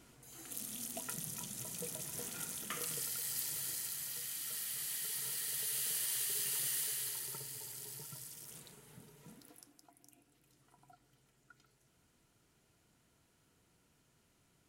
The tap, from low to high intensity opens and then closes slowly.
Foreground.
Recorded with Zoom H4.
Deleted teh background noise and increased the intensity of water in Adobe Audition.
recording, water